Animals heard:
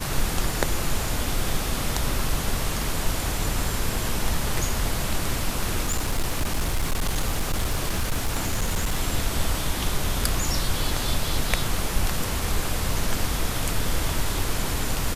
Black-capped Chickadee, Golden-crowned Kinglet